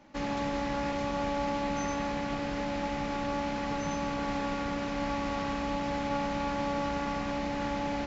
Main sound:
fan